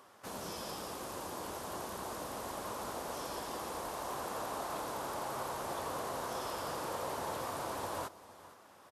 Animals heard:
Gray Catbird